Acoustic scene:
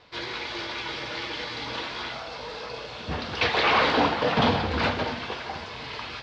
kitchen